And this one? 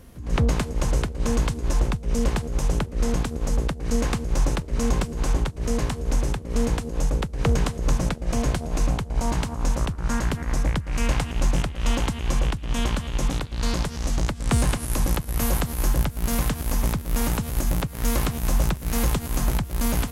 night club wave night loop by kk final
bassline-beat, club, club-beat, dance, techno, wave